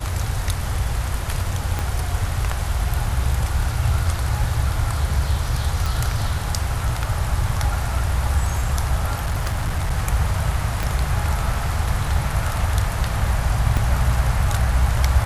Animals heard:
Black-capped Chickadee